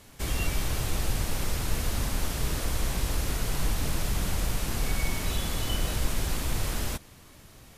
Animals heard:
Hermit Thrush